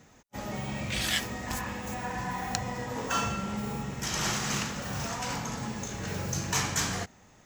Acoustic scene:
cafe